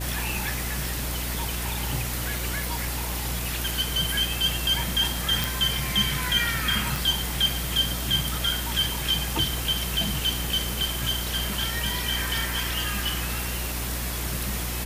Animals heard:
Nubian Woodpecker